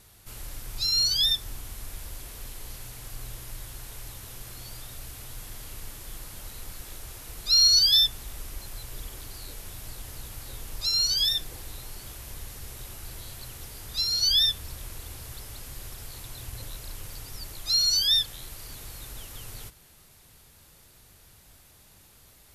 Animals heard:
Eurasian Skylark, Hawaii Amakihi